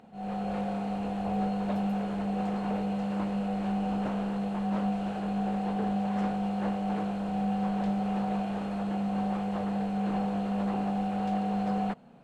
Engine of concrete mixer
Sound of running concrete mixer.
electric, engine, machine, motor